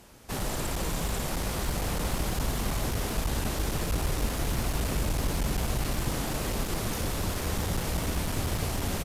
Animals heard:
Mountain Chickadee